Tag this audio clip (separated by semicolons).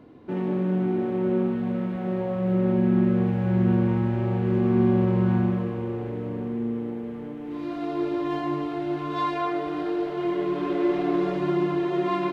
sinister; haunted; movie; background-sound; atmosphere; suspense; thrill; drama; music; orchestral; dark; dramatic; phantom; mood; background; strings; atmo; creepy; terrifying; spooky; slow; sad; film; weird; cinematic; terror; scary